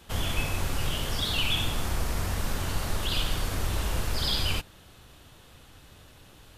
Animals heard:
Red-eyed Vireo, Scarlet Tanager